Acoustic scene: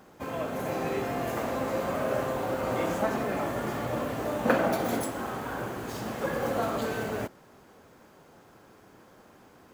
cafe